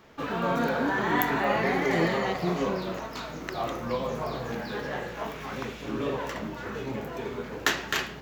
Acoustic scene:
crowded indoor